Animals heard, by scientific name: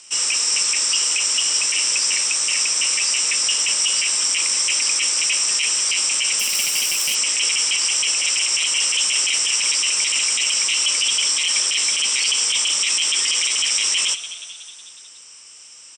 Sphaenorhynchus surdus